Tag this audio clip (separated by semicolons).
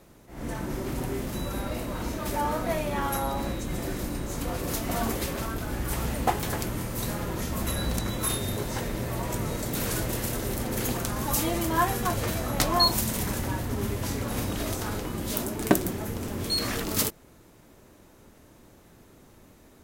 korea; field-recording; machine; door; traffic; korean; voice; seoul